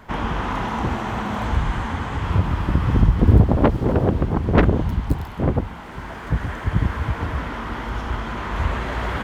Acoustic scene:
street